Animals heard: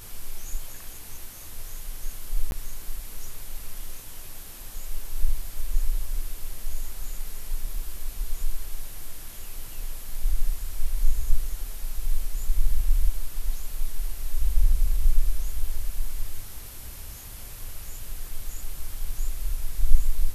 White-crowned Sparrow